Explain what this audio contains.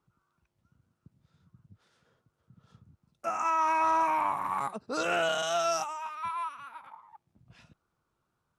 Painful sounds and death